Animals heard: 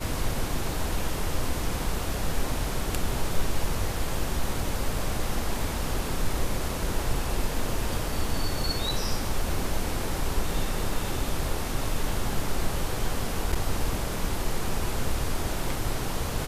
Black-throated Green Warbler